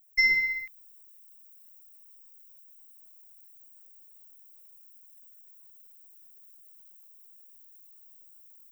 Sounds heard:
bicycle bell, alarm, bicycle, vehicle, bell